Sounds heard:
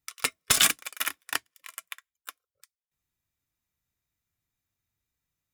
crushing